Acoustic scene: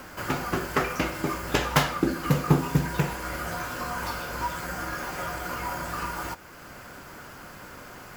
restroom